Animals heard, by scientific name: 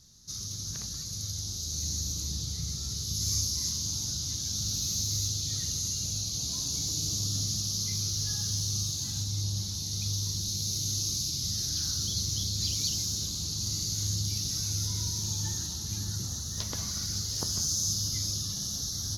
Magicicada cassini